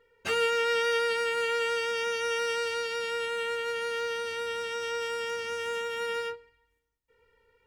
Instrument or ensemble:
cello